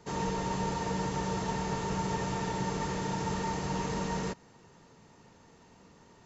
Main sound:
pump